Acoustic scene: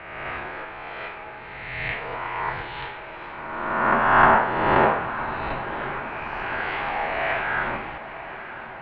restroom